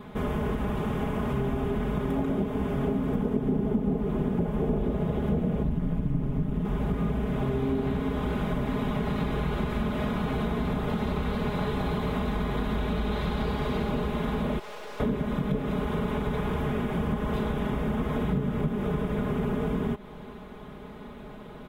Quiet rumbling of thunder in Blackheath London. Recorded in stereo with an Edirol R1 using the internal mic.